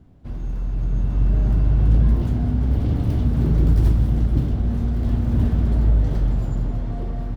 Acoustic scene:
bus